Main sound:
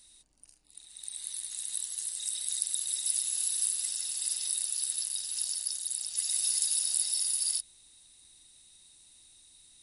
rain